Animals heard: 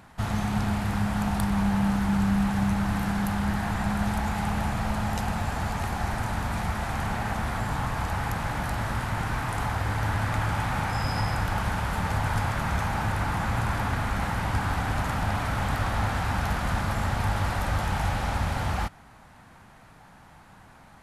unidentified bird